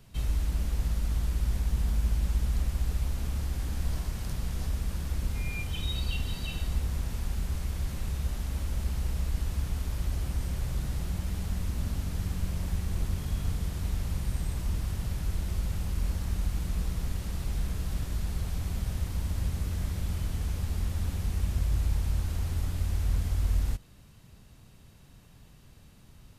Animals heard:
Hermit Thrush